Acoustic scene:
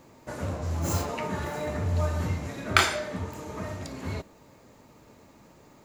restaurant